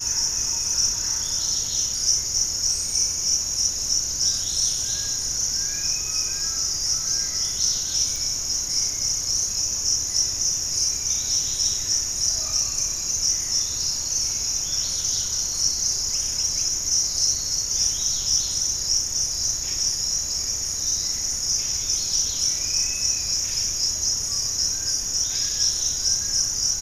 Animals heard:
Black-capped Becard, Dusky-capped Flycatcher, Dusky-capped Greenlet, Fasciated Antshrike, Hauxwell's Thrush, Thrush-like Wren, Undulated Tinamou